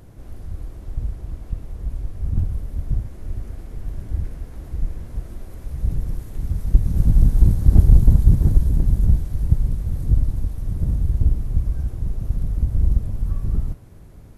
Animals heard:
Canada Goose